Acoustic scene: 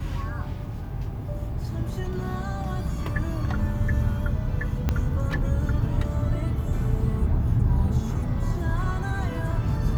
car